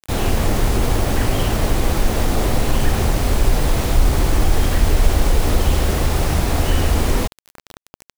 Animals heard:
Red-eyed Vireo